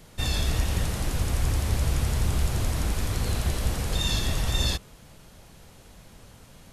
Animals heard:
Blue Jay